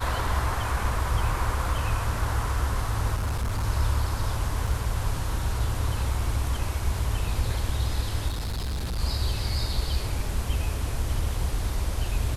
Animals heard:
Common Yellowthroat, unidentified bird